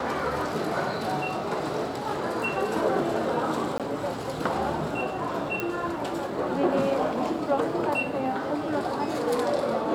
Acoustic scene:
crowded indoor